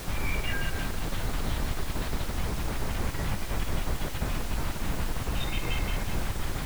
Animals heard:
Hermit Thrush, Ovenbird, Wood Thrush